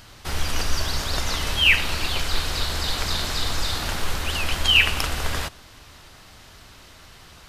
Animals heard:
Chestnut-sided Warbler, Ovenbird, Red-eyed Vireo, Veery, Wood Thrush